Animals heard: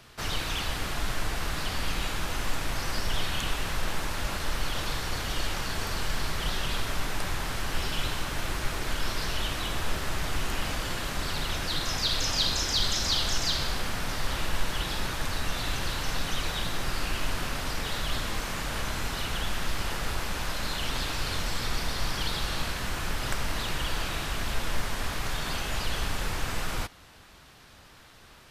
Ovenbird, Red-eyed Vireo